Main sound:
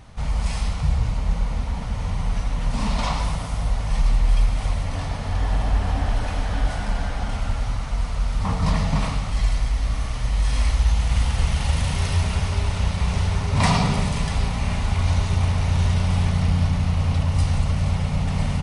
truck